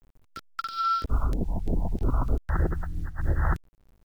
static and backwards samples beeps
clicks, lowfi, humming, machine, computer, modem, glitches, sample